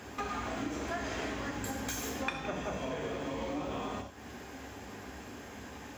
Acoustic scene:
restaurant